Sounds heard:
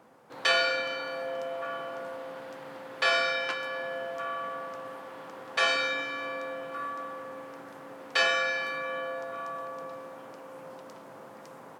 church bell, bell